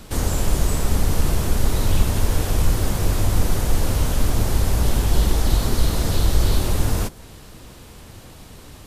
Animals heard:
Blackburnian Warbler, Ovenbird